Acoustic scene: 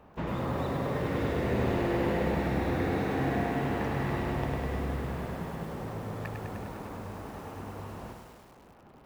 residential area